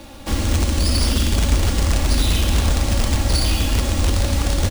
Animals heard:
Red-eyed Vireo